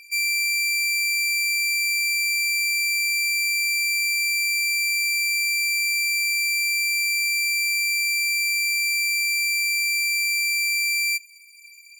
Doepfer A-110-1 VCO Saw - D7
Sample of the Doepfer A-110-1 sawtooth output.
Captured using a RME Babyface and Cubase.
Eurorack, negative, modular, oscillator, synthesizer, A-100, slope, multi-sample, analog, sawtooth, raw, VCO, wave, falling-slope, waveform, saw, sample, analogue, electronic